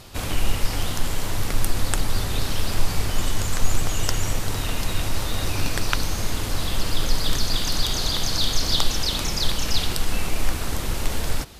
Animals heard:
American Robin, Black-and-white Warbler, Black-throated Blue Warbler, Blue Jay, Ovenbird